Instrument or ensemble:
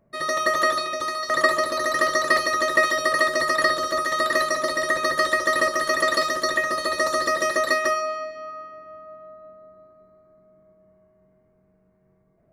dan tranh